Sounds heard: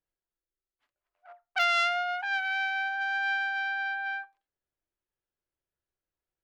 trumpet, brass instrument, musical instrument, music